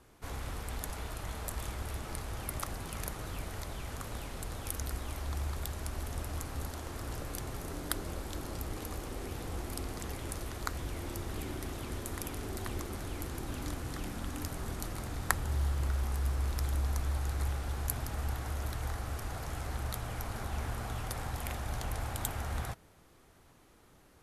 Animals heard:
Northern Cardinal